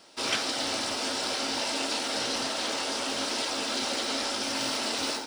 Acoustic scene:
kitchen